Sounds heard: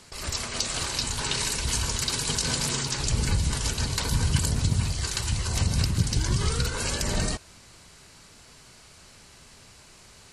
rain, water